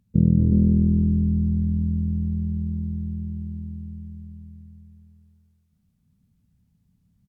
First octave note.